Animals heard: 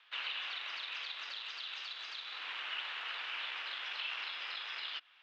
Black-throated Green Warbler, Ovenbird, Red-eyed Vireo